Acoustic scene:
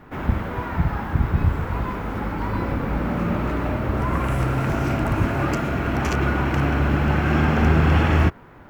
street